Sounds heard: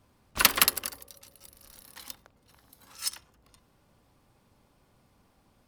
bicycle, vehicle